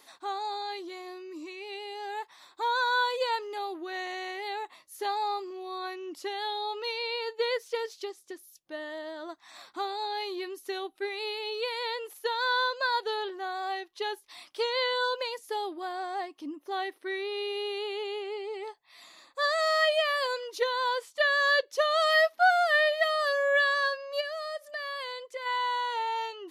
Are You Happy Original Song
Singer, Girl, You, Sing, actress, Original, Female, Voice, Song, Human, Woman, Are, actor, Happy